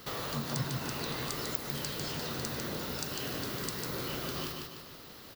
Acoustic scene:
park